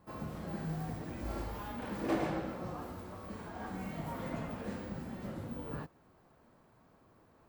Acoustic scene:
cafe